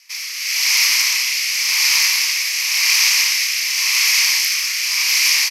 Small Waterfall - (Pentalofos - Salonika) 21:33 30.04.12
A small waterfall in Galikos river, near Pentalofos Thessaloniki.
I used two recording modes, @ 90° and 120° angle on my ZOOM H2 Recorder.
I boosted the sample using Adobe Audition CS 5.5 "Masterig Effect".
Enjoy!
Water, Rilax, Waterfall, Ambient, Lake, River, Environment